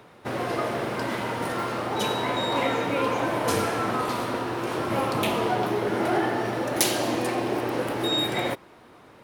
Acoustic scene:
subway station